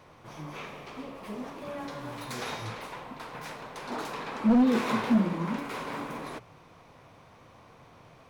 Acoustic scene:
elevator